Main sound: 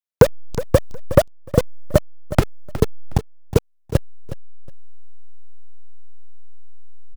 drip